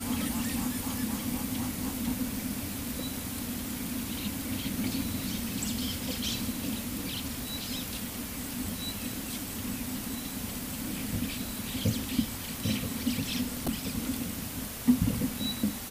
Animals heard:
Pygmy Batis